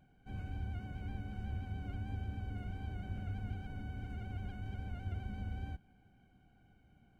a dusty ventilation exhaust in a toilet-room.
EM172-> TC SK48.